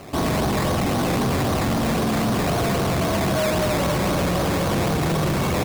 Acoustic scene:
subway